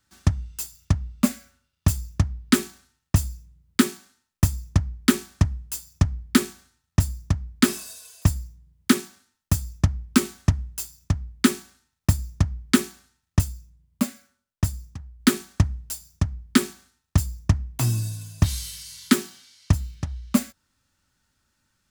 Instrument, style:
drum kit, rock